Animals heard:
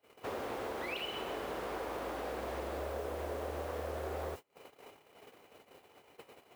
Great Crested Flycatcher